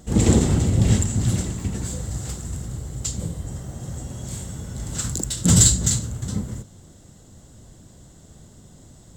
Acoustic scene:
bus